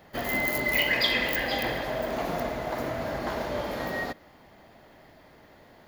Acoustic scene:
subway station